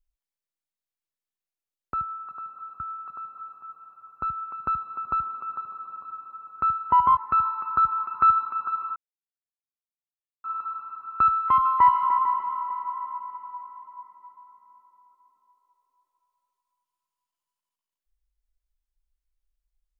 Stratus Plucks
Distant soft plucks using Z3ta+2.
[BPM: 100]
[Key: E minor]
100, 100-BPM, 100BPM, BPM, Clouds, Distant, Fill, Gentle, High-Frequency, Minor, Open, Pluck, Reverb, Stereo, Stratus, Synth